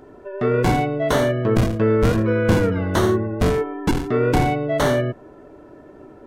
Nixuss Game - wait at the baja lake with the otter
(Wait at the lake with the otter) Yet another 'Chibi' song from Beepbox. I went for a mystical pond kind of sound that's kinda stupid and upbeat but eh... The presets were already there so I did what I could with them. I'm sure you'll find a use for it :)
loop, sparkly, beepbox, 8bit, music